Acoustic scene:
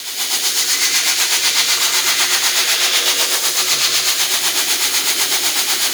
restroom